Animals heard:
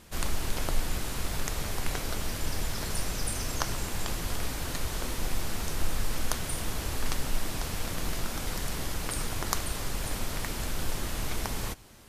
Blackburnian Warbler